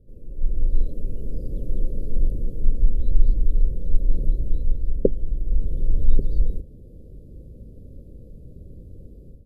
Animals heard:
Eurasian Skylark, Hawaii Amakihi